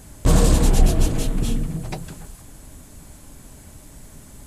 piranha sluk
Piranha pmb engine stops
diesel, piranha, pmb, stop